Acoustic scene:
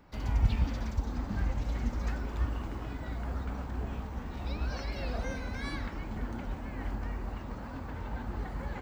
park